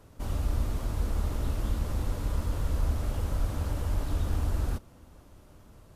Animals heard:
Red-eyed Vireo